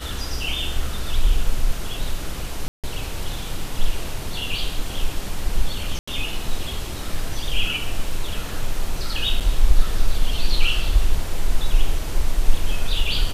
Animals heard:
American Crow, Red-eyed Vireo